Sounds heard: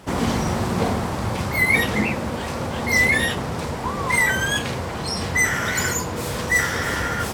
bird, wild animals, animal